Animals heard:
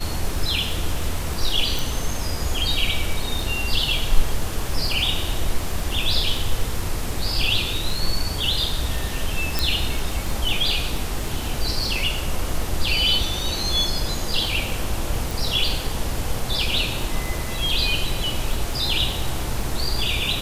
Black-throated Green Warbler, Eastern Wood pewee, Hermit Thrush, Red-eyed Vireo